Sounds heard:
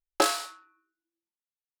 snare drum, drum, percussion, musical instrument, music